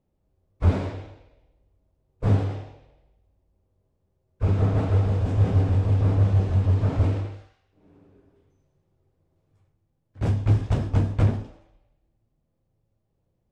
190318 pounding banging wood door close distant, mono, KMR82i
Pounding on sliding door from different perspectives, foley. Neumann KMR82i.
bang, door, knock, pound